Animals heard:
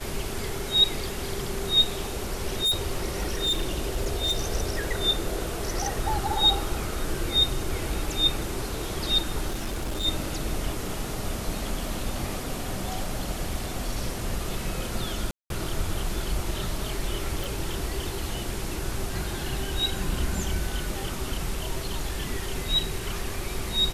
Cardinal Woodpecker, Pygmy Batis